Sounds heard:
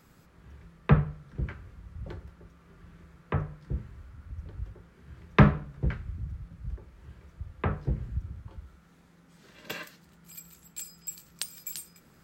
keychain, wardrobe drawer open close